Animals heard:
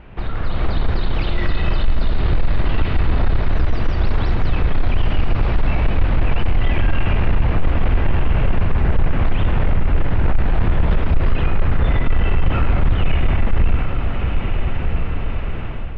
American Robin, Chestnut-sided Warbler, Eastern Wood pewee, Ovenbird, Red-eyed Vireo, Wood Thrush